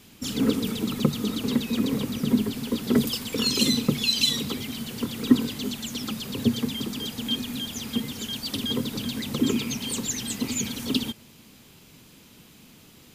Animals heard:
Nubian Woodpecker, Speckled Mousebird, White-headed Buffalo-Weaver